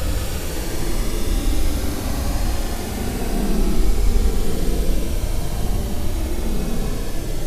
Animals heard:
Dark-eyed Junco